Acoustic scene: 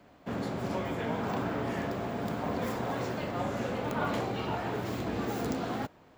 subway station